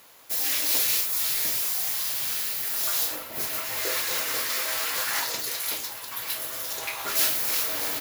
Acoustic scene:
restroom